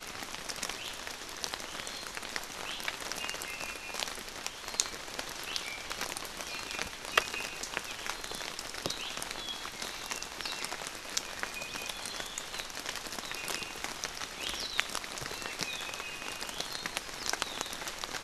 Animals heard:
Apapane, Iiwi, Warbling White-eye